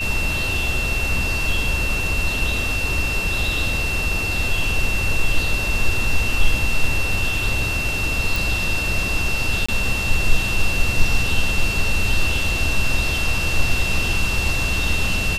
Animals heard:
Red-eyed Vireo